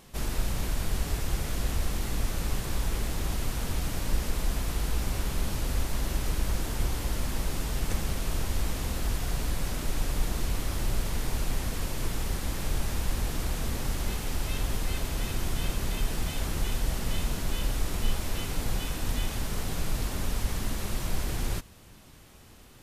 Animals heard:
Red-breasted Nuthatch